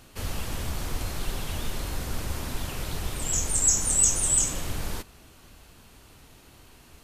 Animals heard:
Blackburnian Warbler, Red-eyed Vireo